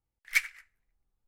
Seed Shellwav
This is a seed shell sound that I recorded
drums, Percussion, Seed, Shells